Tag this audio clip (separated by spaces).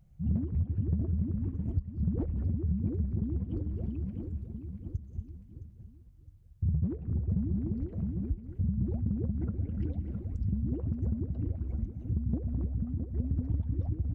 Poison videogame Bubbles